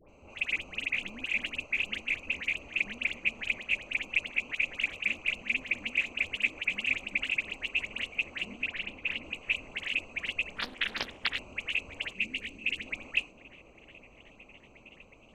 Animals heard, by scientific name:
Boana bischoffi, Leptodactylus latrans